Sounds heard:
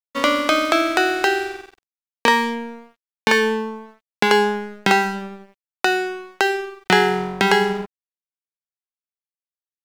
keyboard (musical), musical instrument, music